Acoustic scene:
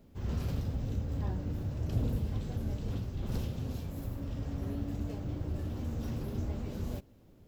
bus